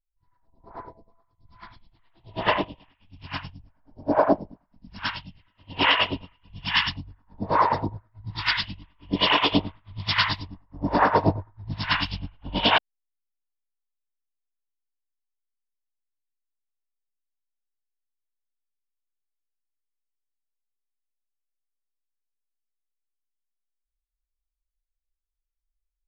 A noise rising.